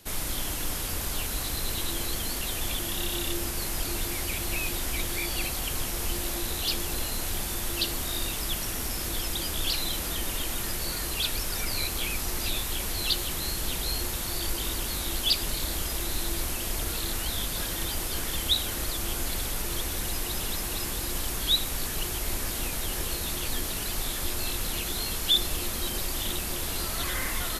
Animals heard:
Erckel's Francolin, Eurasian Skylark, Hawaii Amakihi, House Finch